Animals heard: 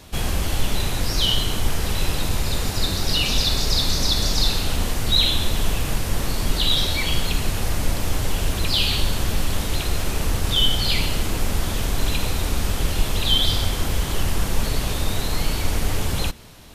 American Robin, Blue-headed Vireo, Eastern Wood pewee, Ovenbird, Scarlet Tanager